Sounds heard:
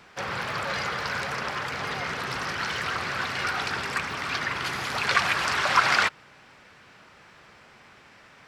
waves and surf, ocean, water